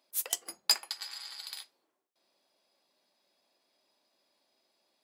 Unsealing of a beer bottle;
The gas comes out of the bottle;
Beer cap falls onto the table;